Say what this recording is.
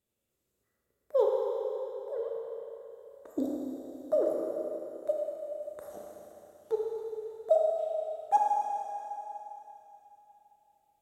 pop mouth sounds
pop, mouth, interface, cartoon